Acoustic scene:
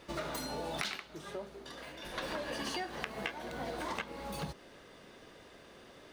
restaurant